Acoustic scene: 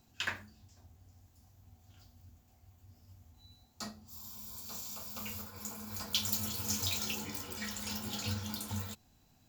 restroom